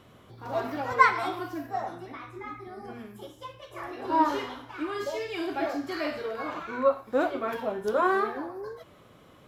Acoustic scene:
crowded indoor